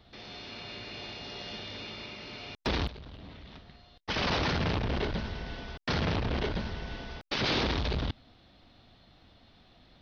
Tank standby and shot. Extracted for use in a real-time strategy game.
Note that while the video uploader may not be a soldier, the video material was made by an US Army soldier during duty.